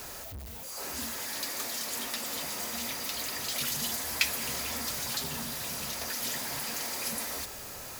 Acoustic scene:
restroom